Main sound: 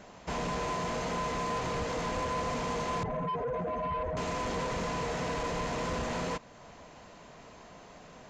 fan